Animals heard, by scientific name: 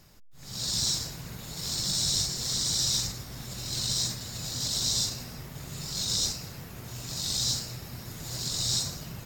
Neotibicen robinsonianus